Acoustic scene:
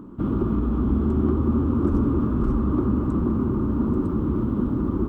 car